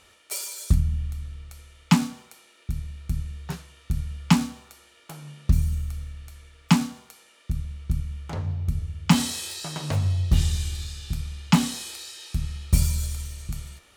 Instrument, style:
drum kit, rock